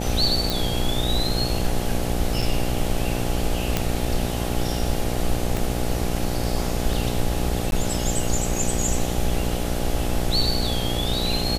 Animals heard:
Black-and-white Warbler, Eastern Wood pewee, Rose-breasted Grosbeak